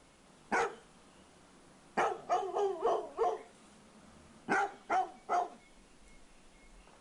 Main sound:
dog bark